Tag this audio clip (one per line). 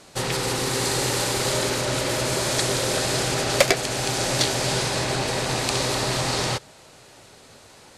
store
interior
slurpy
machine
field-recording